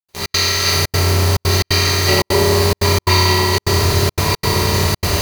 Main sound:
sniff